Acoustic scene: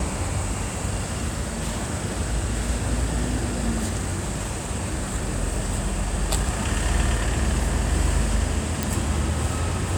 street